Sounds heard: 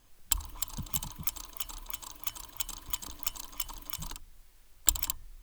mechanisms